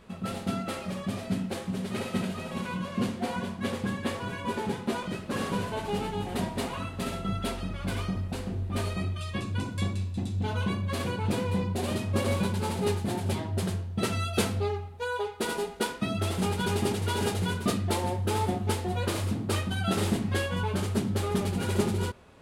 Folk Music Family Band playing on street in Hermosillo